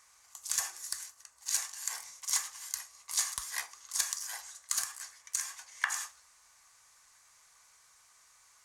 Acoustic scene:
kitchen